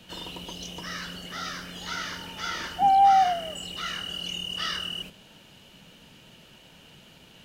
Eerie forest background assembled from various other sounds. Some stereo sounds, some mono. Tweeting birds, crows, hooting owls, crickets, creaking trees.
Uses the following samples:
20071104.forest.04.binaural - dobroide
Crows_01 - Q.K.
creeeeek-GAIN_01 - XxBirdoxX
20060706.night.forest02 - dobroide
20060706.night.cricket - dobroide
Owls - Benboncan
Tawny Owls - Benboncan
ambience, atmosphere, birds, creak, crickets, crows, eerie, forest, hoot, insects, nature, owl, remix, spooky, tree, wood